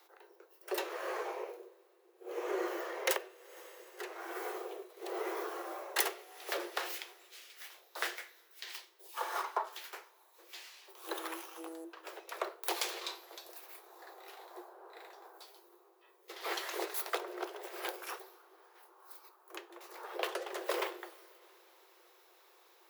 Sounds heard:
footsteps, phone ringing, wardrobe drawer open close, window open close